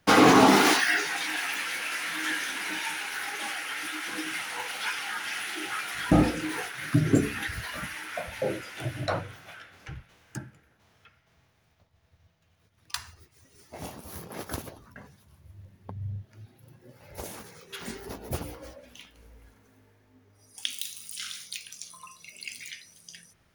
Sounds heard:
door open close, light switch, running water, toilet flushing